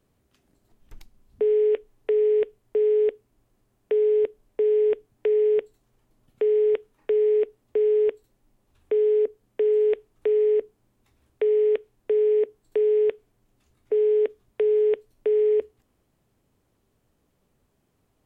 I tried to Call a friend an recorded the Signal-Sound.
Busy-Signal, Call, Handy